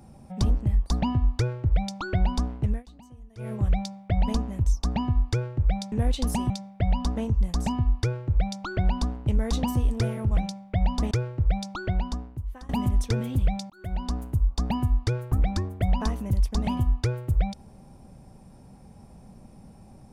Dance Countdown
When can we dance again?!
Uses this amazing vocal sample from Audiophile_Kingsbury:
Although, I'm always interested in hearing new projects using this sample!
countdown, dance, electronic, emergency, minimal, music, percussion, robot, techno, voice